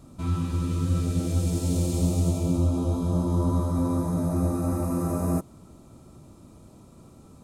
Guitar and percussion slowed down and reversed, with added a very tiny amount of echo, reverb, and a slow phaser. Then stretched and and stretched again. All the processing was done using Audacity (v.2.3.3).
The effect is a relaxing, heavenly ambience that sounds like it has some choral background element.
It would be interesting to see what you can make of it.
ambience, ambient, atmos, atmosphere, heavenly, sci-fi, sound-design, soundscape